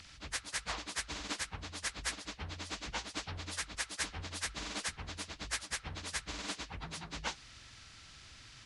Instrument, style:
drum kit, latin